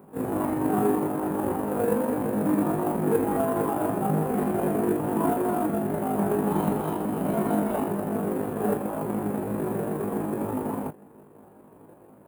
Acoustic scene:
restaurant